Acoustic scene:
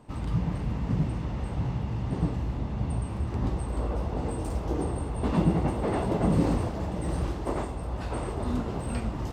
subway